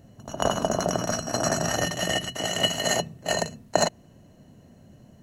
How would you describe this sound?
stone on stone dragging1
stone dragging on stone
concrete, stone, grinding